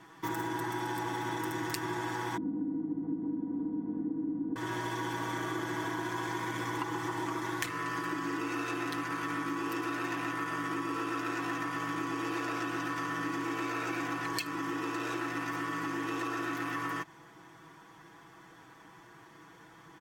Mechanical - CanOpenerRunning
Mechanical electric can-opener running; rhythmic clicks open; metal on metal; machine whirring; start and stop. Recorded in a household kitchen.